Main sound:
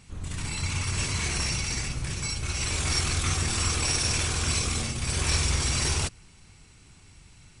power drill